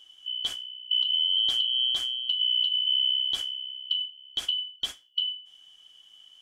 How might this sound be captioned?
Hip-Hop Loop #1
A hip-hop/rap loop made in FL Studio.
bass, beat, beats, deep, dope, drum, drum-kit, drums, funky, ghetto, groovy, hard, hip, hip-hop, hop, improvised, kick, loop, loops, music, old-school, rap, sample, slow, smooth, song, vintage